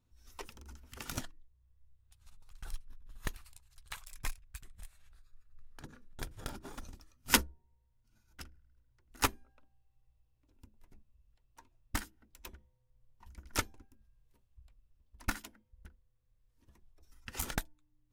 cassette tape deck open, close +tape handling
cassette, close, deck, open, tape